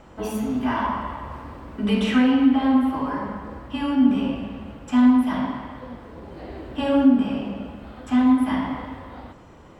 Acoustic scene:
subway station